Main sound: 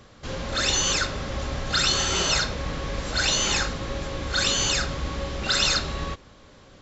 slide rail